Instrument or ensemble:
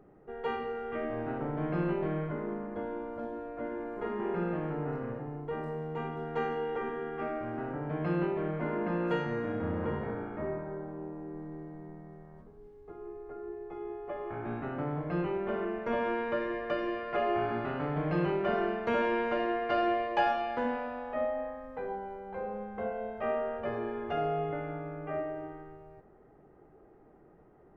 solo piano